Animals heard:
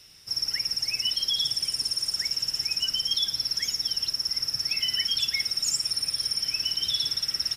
Red-backed Scrub-Robin